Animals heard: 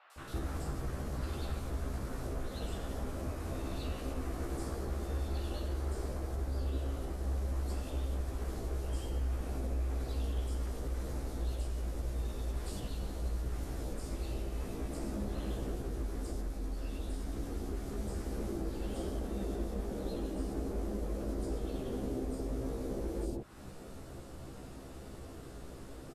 Red-eyed Vireo